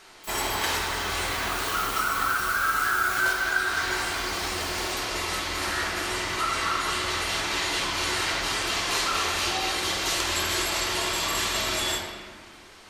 A field recording then from my balcony during the thali banging and clapping that happened in Mumbai during the Janata curfew due to the corona virus.
Metallic, lockdown, curfew, bells